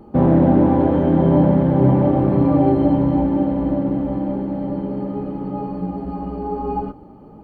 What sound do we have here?
This is a sound I created in Garage Band using a whistled tune and some synth sounds. Enjoy!